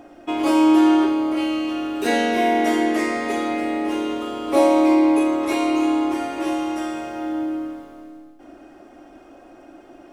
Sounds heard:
harp, musical instrument, music